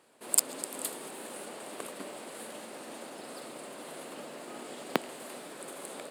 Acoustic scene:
residential area